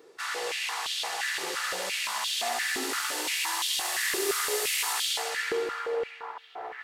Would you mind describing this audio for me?
A rising pitch sound.
Trance, Pitch, Rising, Psytrance, FX, Dance